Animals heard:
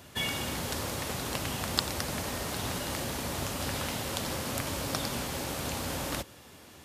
Hermit Thrush